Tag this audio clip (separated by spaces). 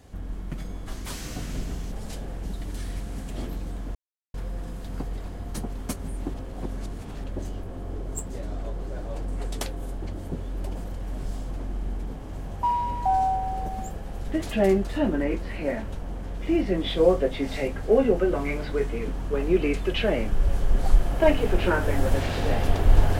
out station train walking